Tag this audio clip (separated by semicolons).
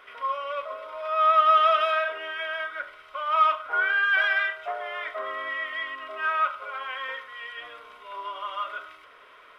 antique; antique-audio; End-scratch; Gramophone; mechanical-instrument; Playback-rate; record; shellac